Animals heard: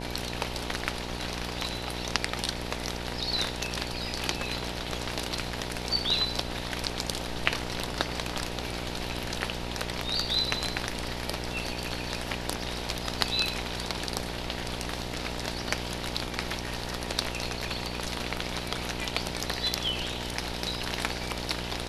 Apapane, Hawaii Akepa